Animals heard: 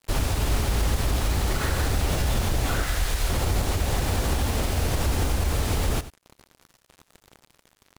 Red-bellied Woodpecker